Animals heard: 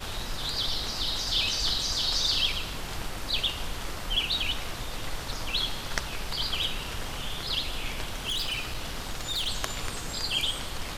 Blackburnian Warbler, Ovenbird, Red-eyed Vireo, Scarlet Tanager